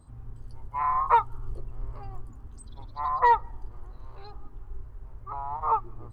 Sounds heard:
fowl, livestock and farm animals and working animals, animal